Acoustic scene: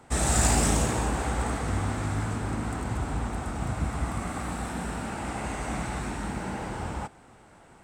street